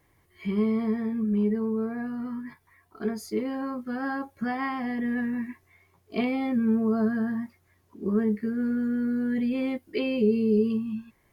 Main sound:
sigh